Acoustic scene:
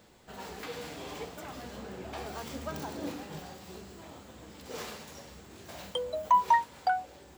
restaurant